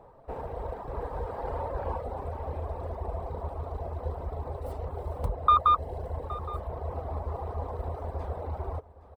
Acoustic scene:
car